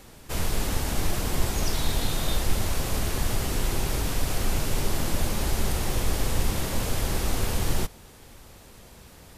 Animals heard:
Black-capped Chickadee